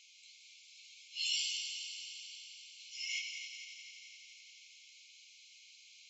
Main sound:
sigh